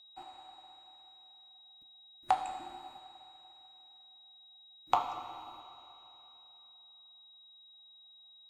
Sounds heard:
raindrop, drip, rain, water, liquid